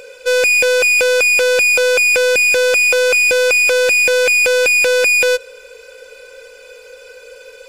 archi scifi alarm targeted 03
Science fiction alarm for being targeted by a weapon. Synthesized with KarmaFX.